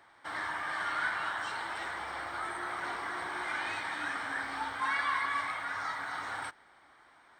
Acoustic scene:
residential area